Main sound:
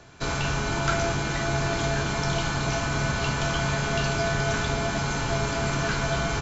pump